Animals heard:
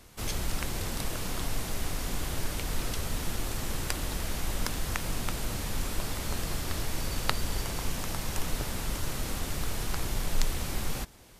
Winter Wren